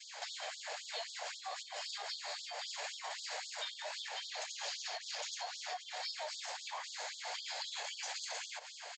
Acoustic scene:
bus